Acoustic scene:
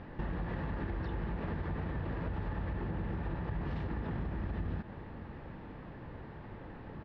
car